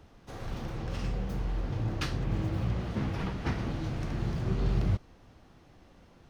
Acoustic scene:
bus